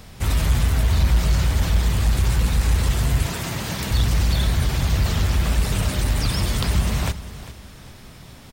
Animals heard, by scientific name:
Omocestus viridulus